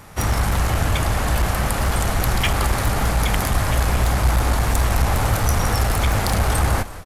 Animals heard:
Red-winged Blackbird